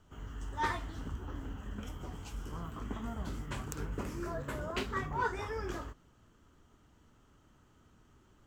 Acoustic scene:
park